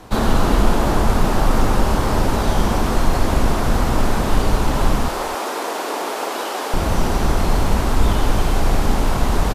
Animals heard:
Red-eyed Vireo